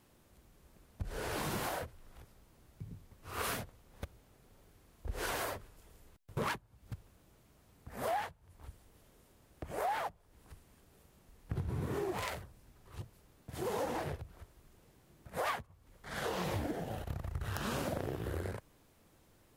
uña en tela dura 2
close-up, scratch, tela